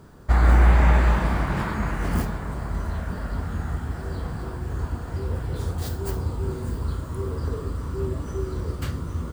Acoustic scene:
residential area